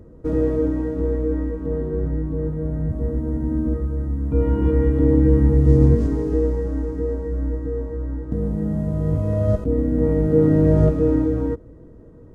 Filtered Piano Looped 1 - (90bpm)
๐Ÿ…ต๐Ÿ† ๐Ÿ…ด๐Ÿ…ด๐Ÿ†‚๐Ÿ…พ๐Ÿ†„๐Ÿ…ฝ๐Ÿ…ณ.๐Ÿ…พ๐Ÿ† ๐Ÿ…ถ